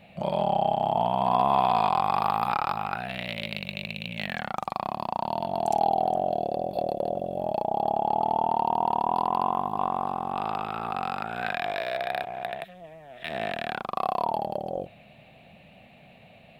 Growly 8b 120bpm
growly gnarly loop